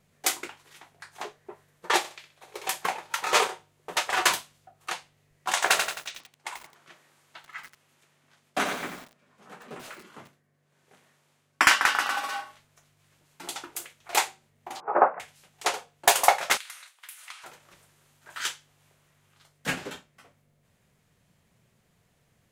CRUSHING BEER CANS
Beer cans being crushed underfoot and put in recycling bin
crackle, crunch